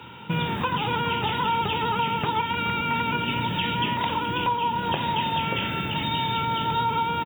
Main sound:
mosquito